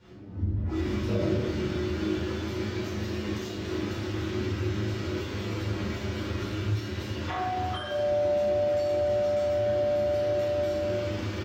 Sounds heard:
bell ringing, cutlery dishes, running water